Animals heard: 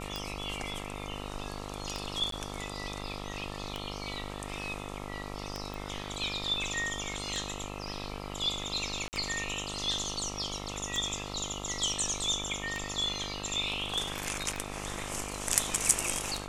Apapane, Iiwi, Omao, Red-billed Leiothrix, Warbling White-eye